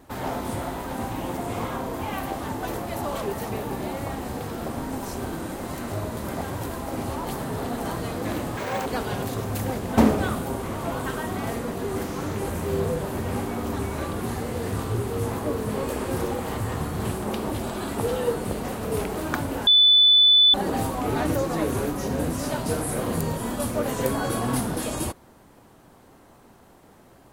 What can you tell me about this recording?
0163 Shopping street 2 Myeong-dong
People in a shopping street. Walking and talking.
20120212
field-recording, korean, seoul, steps, korea, voice